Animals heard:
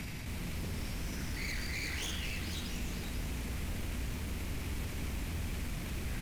Black-throated Green Warbler, Swainson's Thrush